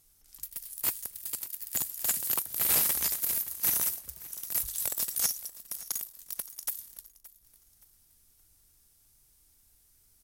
Dropping some seashells from 1 meter from the ground. Recorded indoors with a zoom H1
cash, cash-like, field-recording, foley, Hi-frec, saturated, sea-shell, seashell